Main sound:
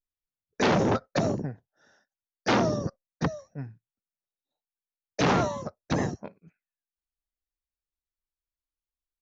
cough